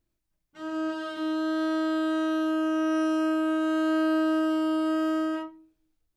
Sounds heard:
bowed string instrument, musical instrument, music